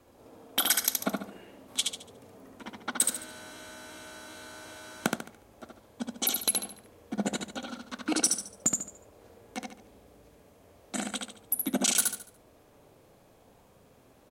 Satellite bad signal
Satellite - bad signal
Satellite, bad, signal